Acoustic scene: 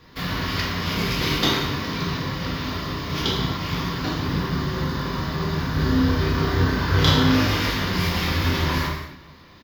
street